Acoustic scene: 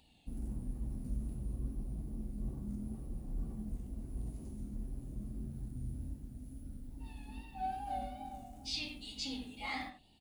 elevator